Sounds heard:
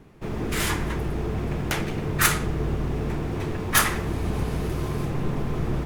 fire